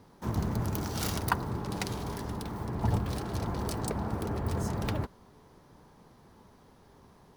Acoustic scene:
car